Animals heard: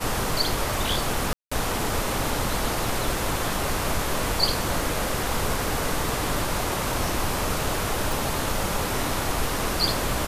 Dusky Flycatcher